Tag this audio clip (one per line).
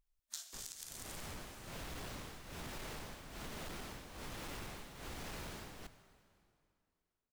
agaxly
cave
crumble
dirt
dust
gravel
litter
scatter